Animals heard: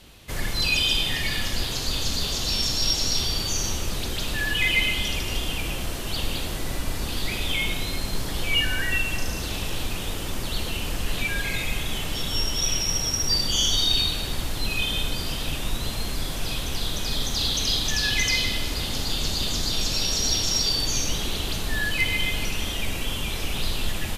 Black-throated Green Warbler, Eastern Wood pewee, Ovenbird, Red-eyed Vireo, Veery, Wood Thrush